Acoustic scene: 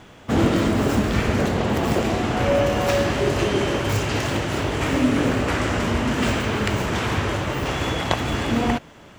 subway station